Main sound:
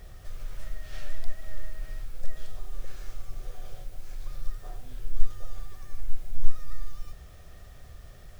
mosquito